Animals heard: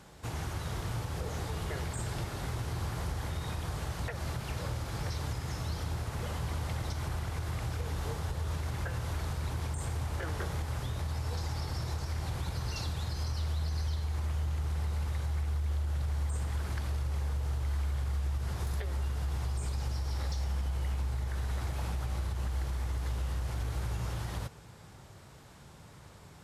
Common Yellowthroat, unidentified bird